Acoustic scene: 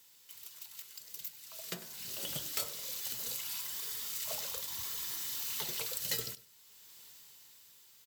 kitchen